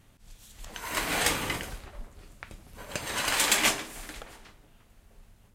shower curtains
shower curtain noise